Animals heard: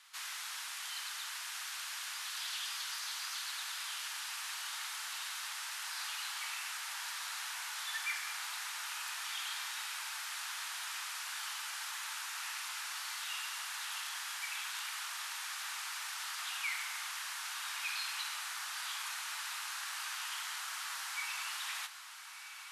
Gray Catbird